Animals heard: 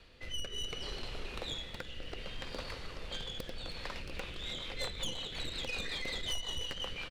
Hawaii Akepa, Hawaii Amakihi, Iiwi